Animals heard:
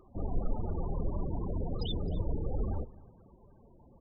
Cassin's Vireo